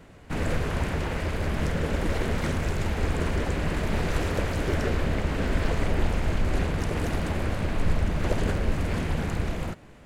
Veneitä ohi salmessa / Boats passing in a narrow strait, waves
Moottoriveneitä ohi kapeassa salmessa. aaltoja rantaan.
Paikka/Place: Suomi / Finland / Barösund
Aika/Date: 25.07.1991